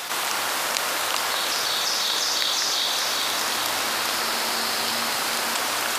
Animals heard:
Ovenbird, Pine Warbler